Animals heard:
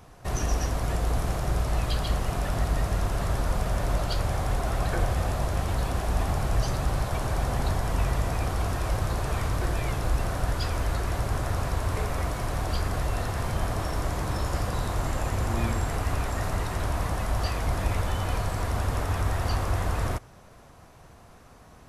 Blue Jay, Red-winged Blackbird, unidentified bird